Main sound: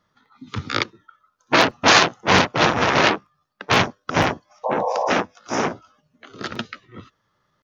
sniff